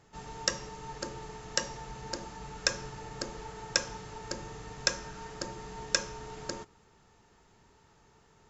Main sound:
valve